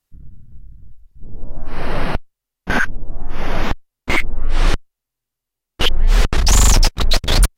Silly Drums
beats, dnb, drums, house, lockers, processed, stuff